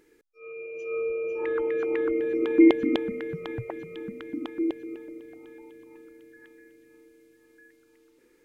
CR - Space reflection
Good day.
Recorded with webcam - sound of cup + filter, reverb, delay.
Support project using
Atmospheric, ambient, atmosphere, background-sound, sci-fi